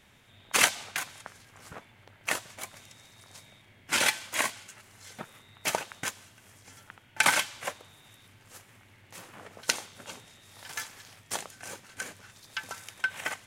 Shovelling gravel and dirt at road cutting, Leith, Tasmania. Recorded on a Marantz PMD 661 with a Rode NT4 at 11:30 pm, 15 Feb 2021.